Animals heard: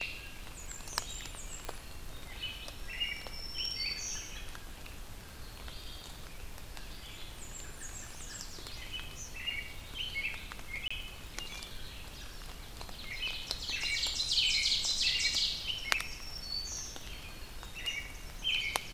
American Robin, Black-capped Chickadee, Black-throated Green Warbler, Blackburnian Warbler, Eastern Kingbird, Ovenbird, Red-eyed Vireo, Yellow Warbler